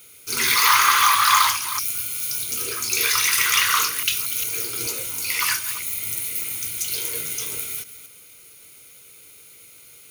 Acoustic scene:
restroom